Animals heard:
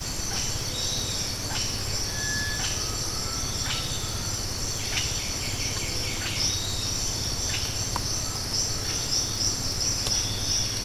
Blue-headed Parrot, Piratic Flycatcher, Undulated Tinamou, White-winged Becard